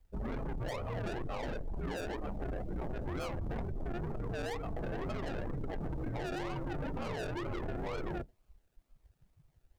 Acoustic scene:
crowded indoor